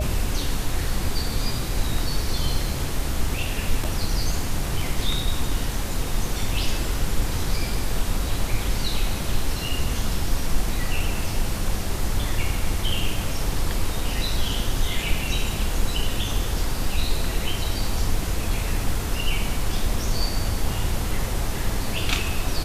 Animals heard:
Black-throated Green Warbler, Blackburnian Warbler, Red-eyed Vireo